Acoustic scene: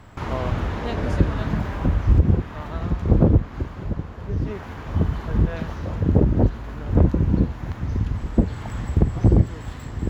street